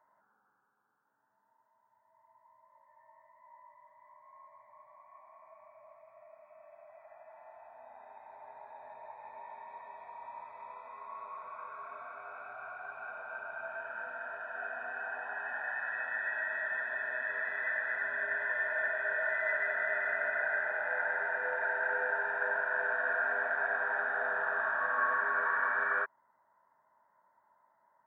LAYERS 009 - UltraFreakScapeDrone - D#4
LAYERS 009 - UltraFreakScapeDrone is an extensive multisample package containing 97 samples covering C0 till C8. The key name is included in the sample name. The sound of UltraFreakScapeDrone is already in the name: a long (over 2 minutes!) slowly evolving ambient drone pad with a lot of movement suitable for freaky horror movies that can be played as a PAD sound in your favourite sampler. It was created using NIKontakt 3 within Cubase and a lot of convolution (Voxengo's Pristine Space is my favourite) as well as some reverb from u-he: Uhbik-A.
ambient, artificial, drone, evolving, freaky, horror, multisample, pad, soundscape